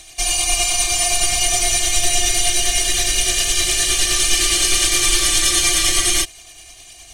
A high pitched computer glitch sound processed in Audacity (v. 2.3.3) using a little decay, some reverb, and a four-stage phaser before strecthing the whole thing to create an eerie sound
Soundscape, Computer, Ambience, Glitch, Technology, Eerie